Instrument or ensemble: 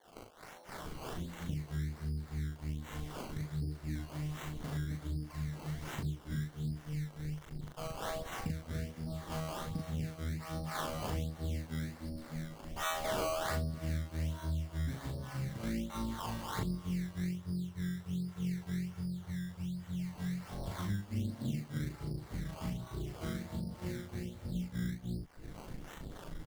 solo piano